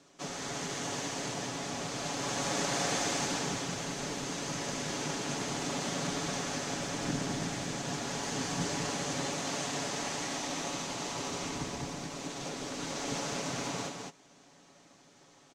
Playa del Carmen ocean waves washing up on the beach
The sound of wind and waves hitting the shoreline at Playa del Carmen, Mexico.